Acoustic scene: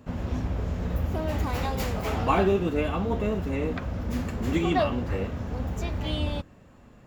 restaurant